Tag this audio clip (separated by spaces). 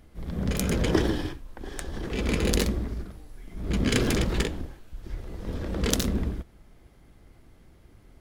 chair hardwood-floor wheels